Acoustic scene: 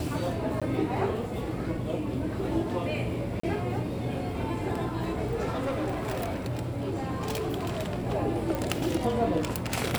crowded indoor